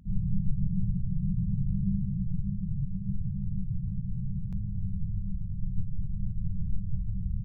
Background Creepy Sounds
Good background sound effects for supense or horro scenes.